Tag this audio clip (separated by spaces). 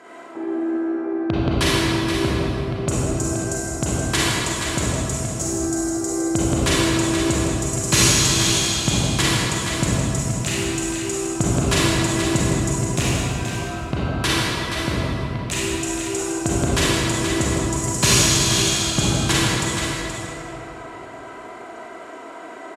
2016 Hip bass beat drum free hard hop instrumental kick loop new random rap snare trap